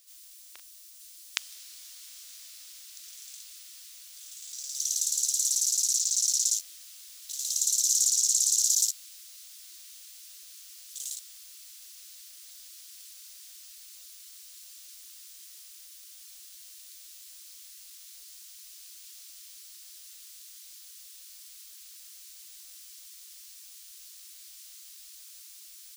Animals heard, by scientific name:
Chorthippus biguttulus